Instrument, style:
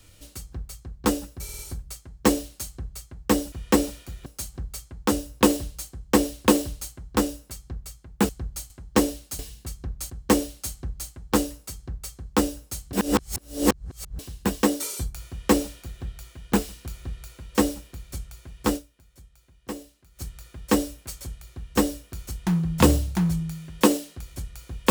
drum kit, rock